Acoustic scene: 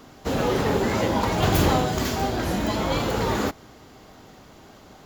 restaurant